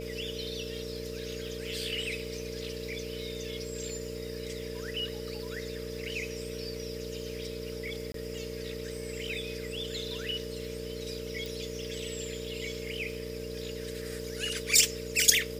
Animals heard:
White-browed Sparrow-Weaver